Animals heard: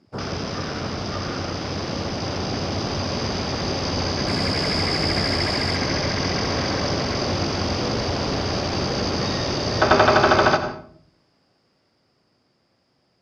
American Crow, Red-bellied Woodpecker, unidentified bird